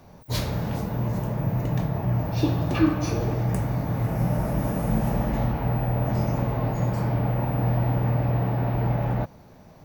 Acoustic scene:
elevator